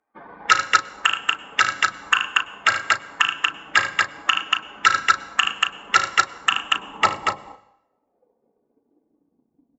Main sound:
valve